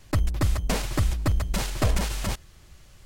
omg-drums
break, breakbeat, drum, drum-loop, jungle, loop, milkytracker